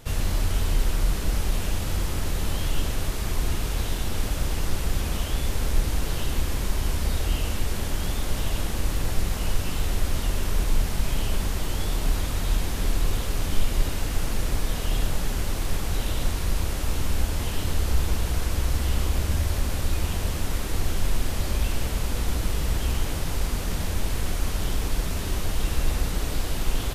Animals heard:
Blue-headed Vireo